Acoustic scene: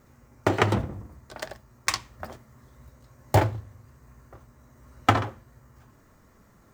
kitchen